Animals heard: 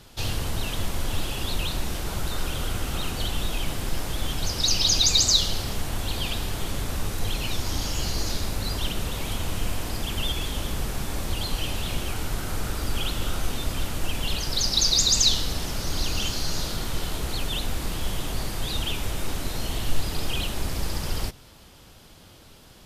American Crow, Chestnut-sided Warbler, Chipping Sparrow, Eastern Wood pewee, Red-eyed Vireo